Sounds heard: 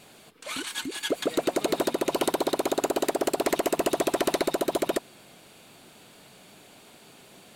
motorcycle, motor vehicle (road), vehicle